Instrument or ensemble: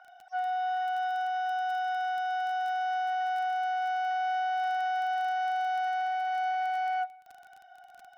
flute